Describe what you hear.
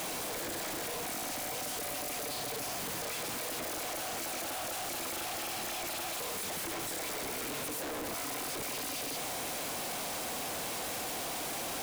hamp rope creaks
hammock swinging on the hemp rope thrown over the wooden beam…recorded on Zoom H4n
creaks, hamp, rope, swing